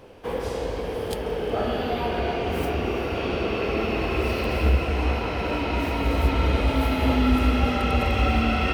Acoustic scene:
subway station